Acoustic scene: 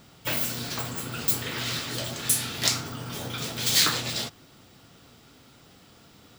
restroom